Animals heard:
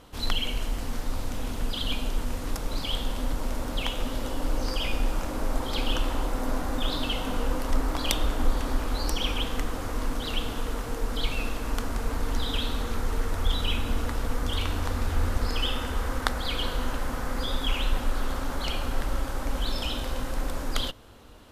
Red-eyed Vireo